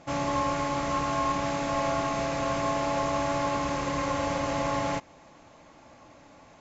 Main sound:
fan